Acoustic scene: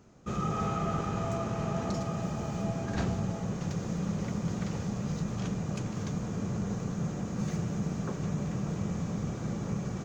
subway